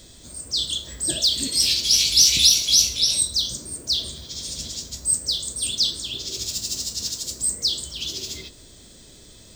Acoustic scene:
park